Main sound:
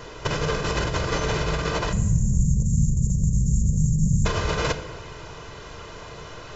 fan